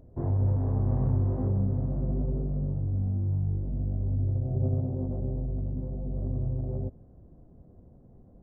Atmospheric Background 120 C
Drone type sound, mixed timbers. metallic container.
Recorded in FL Studio (D.A.W.) RealTek HD
Casio CTK-2400 AMT.
Usage: Useful for background/mystery suspense works. Submarines. Metal influences. Drifting waves, illusive. dream-state. Dark world.
white-noise, weird, drama, atmosphere, phantom, ambience, pad, drone, suspense, sinister, general-noise, soundscape, background-sound, atoms, space, background, haunted, Gothic, bogey, thrill, atmospheric, ambient, ambiance, atmo, film-audio